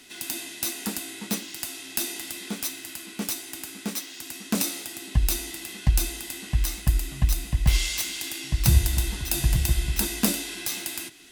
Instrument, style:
drum kit, jazz